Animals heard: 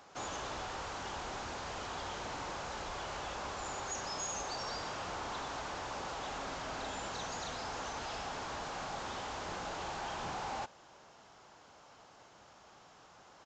Brown Creeper, Red-eyed Vireo